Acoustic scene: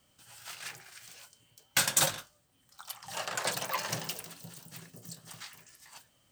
kitchen